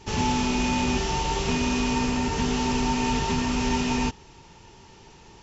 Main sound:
slide rail